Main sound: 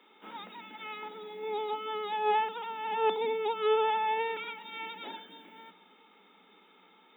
mosquito